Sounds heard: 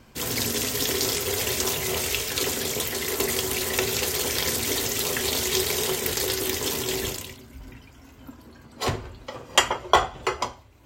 cutlery dishes, running water, wardrobe drawer open close